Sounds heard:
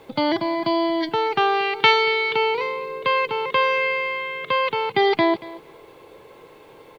electric guitar, guitar, plucked string instrument, musical instrument, music